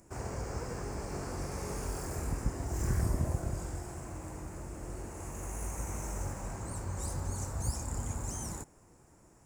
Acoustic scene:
street